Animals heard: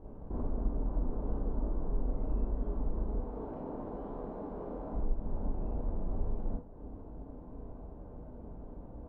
Hermit Thrush, Red-eyed Vireo